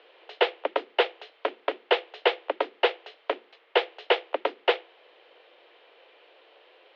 wonder break
my first of many break beat sample
drums, rave